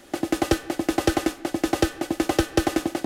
Slightly more strictly. This gives you a more straight 16th feeling with some 8th notes included that points out the beat.